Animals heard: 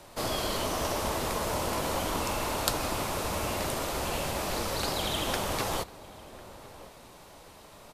American Robin, Black-throated Blue Warbler, Blue Jay, Mourning Warbler, Red-eyed Vireo